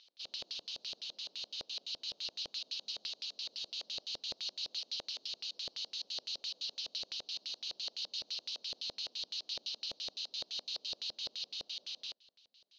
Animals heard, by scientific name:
Neotibicen tibicen